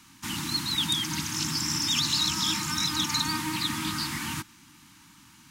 20110320 spring.marsh.atmosphere.01
very close early spring ambiance with insects, frog and varied bird calls. Some wind noise noise. Recorded at the Donana marshes, S Spain. Shure WL183, Fel BMA2 preamp, PCM M10 recorder